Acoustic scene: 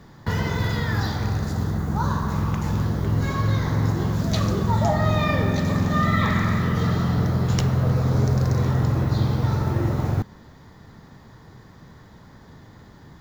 park